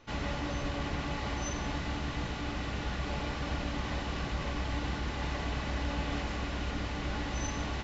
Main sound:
fan